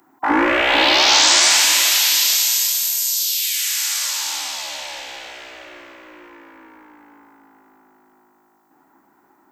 supernova fx
sampled from supernova2 synth with hardware effect processing chain.
fx, synth